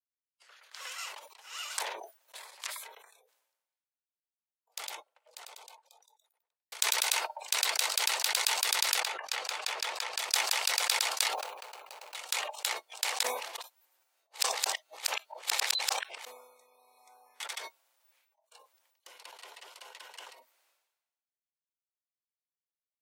By request - a daisywheel typewriter in various states of being. AKG condenser microphone M-Audio Delta AP
click, daisywheel, mechanical, motor, typewriter, typing